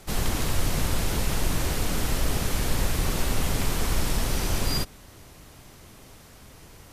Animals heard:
Black-throated Green Warbler